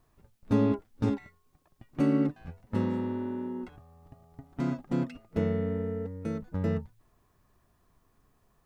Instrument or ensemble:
acoustic guitar